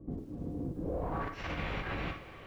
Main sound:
valve